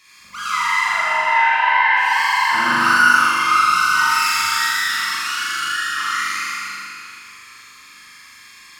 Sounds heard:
screech